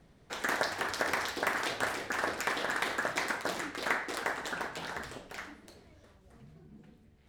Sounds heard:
applause, human group actions